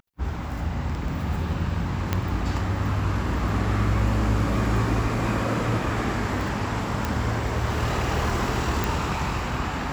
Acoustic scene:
street